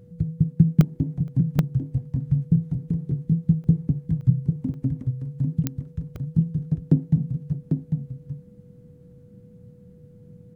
phased agua
Hitting a almost empty 5 liter water bottle. making pitch changes by moving the bottle diagonally. processing: noise reduction, phaser.